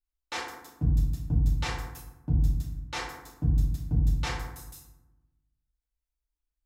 Hip Hop Loop
Easy Hip Hop/Rap Loop